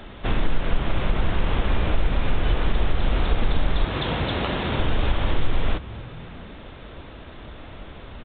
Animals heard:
Black-throated Green Warbler, Ovenbird